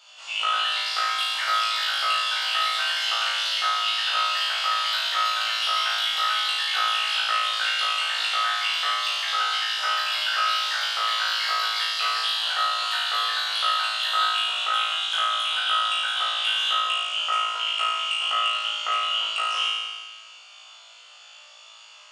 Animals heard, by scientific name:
Boana faber, Elachistocleis bicolor, Sphaenorhynchus surdus